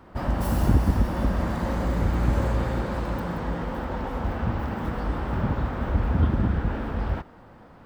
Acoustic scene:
street